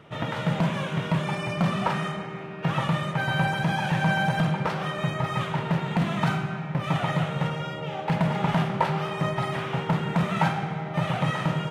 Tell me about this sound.
hindu musical ceremony in the temple
two man playing ritual song during the ceremony (Pūjā) with Shehnai, Tabla and Digital Tampura (raagini digital) in Ekambareswarar Temple, Kanchipuram
mantra, pray, prayers, chant, hindu, praying, ecstasy, religious, religion, temple, raagini, Tabla, folklor, prayer, Shehnai, india, crowd